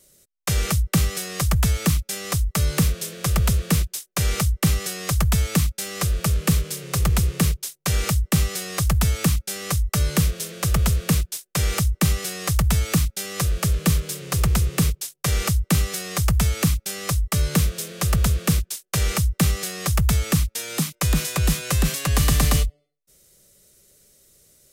8bit sample
8-bit, 8bit, Gameboy, chiptunes, drum, drums, game, loops, music, video